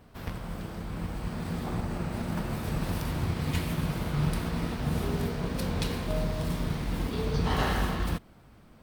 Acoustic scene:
elevator